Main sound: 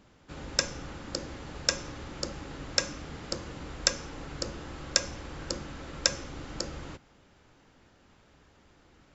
valve